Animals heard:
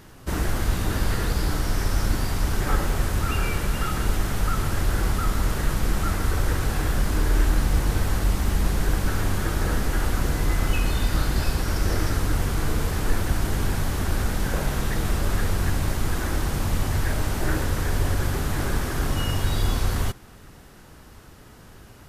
American Crow, Black-throated Green Warbler, Hermit Thrush, Northern Parula